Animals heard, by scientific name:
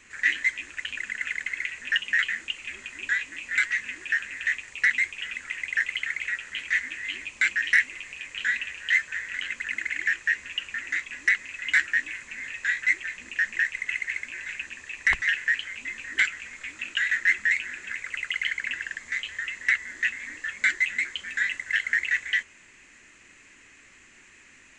Boana bischoffi, Leptodactylus latrans, Sphaenorhynchus surdus